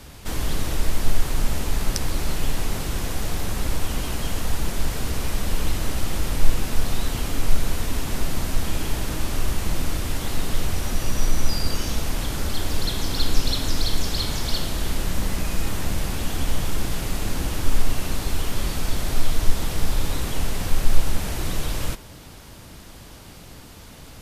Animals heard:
Black-throated Green Warbler, Ovenbird